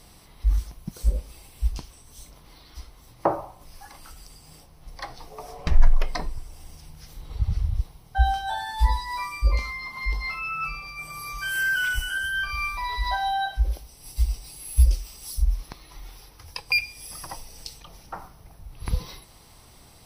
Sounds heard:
bell ringing, door open close, footsteps